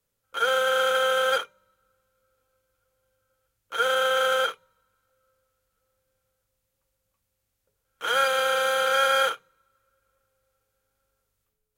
Ford Tudor Sedan A/2629, vm 1928. Auton torvi ulkona. Erilaisia. Vanha honk-honk-torvi. (34 hv, 3,28l/cm3).
Paikka/Place: Suomi / Finland / Pusula
Aika/Date: 22.10.1981